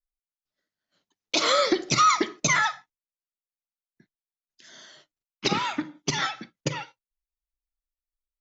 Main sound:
cough